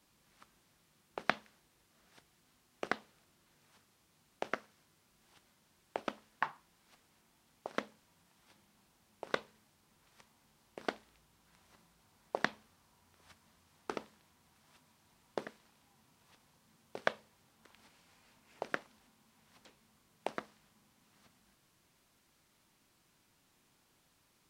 Footsteps, Sneakers, Tile, Slow
Hard-soled sneakers on a tile floor with a slow pace. Recorded using a Shure SM58 microphone.